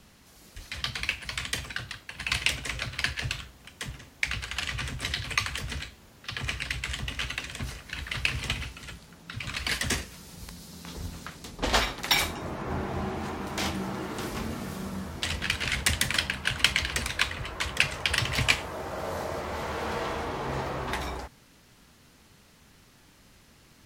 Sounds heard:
keyboard typing, window open close